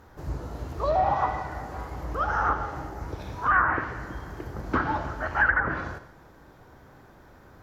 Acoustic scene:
residential area